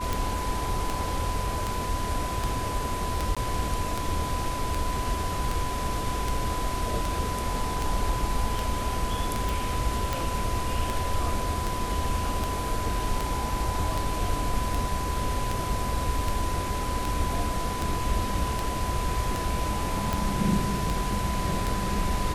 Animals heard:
Scarlet Tanager